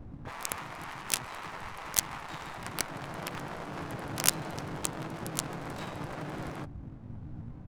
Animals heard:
American Robin